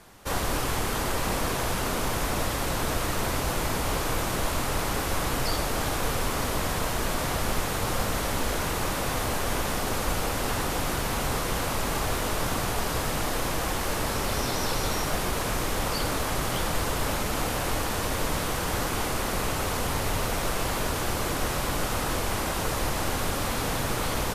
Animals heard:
Dusky Flycatcher, MacGillivray's Warbler